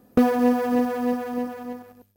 Piano C2 CHO
These are the "Instrument" sounding sounds from a broken keyboard. The
name of the file itself explains spot on what is expected.
16, 44, from, hifi, homekeyboard, lofi, sample